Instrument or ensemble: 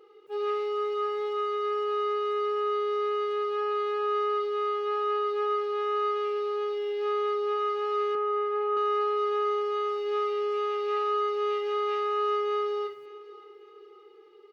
baroque alto recorder